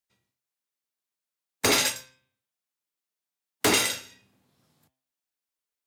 Hit on table
3 hits over a wooden kitchen table with dishes, glasses and cutlery on it. I forgot to properly clean and fade some undesirable background noise in the last one, sorry.
Gear: Zoom H6 with XY capsule
Thanks!
angry, dishes, glasses, hit, hit-on-table-with-dishes, kitchen, table-with-dishes